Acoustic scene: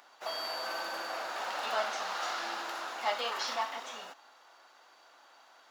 bus